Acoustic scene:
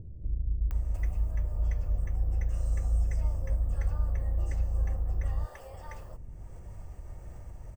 car